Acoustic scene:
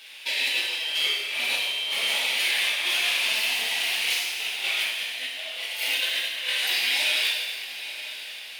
restaurant